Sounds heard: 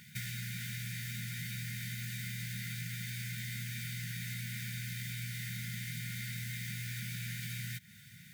engine